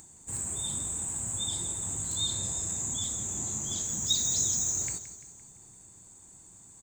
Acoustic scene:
park